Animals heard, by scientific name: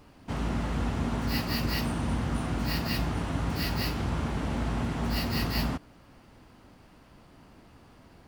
Pterophylla camellifolia